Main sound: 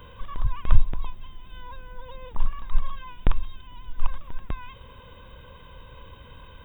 mosquito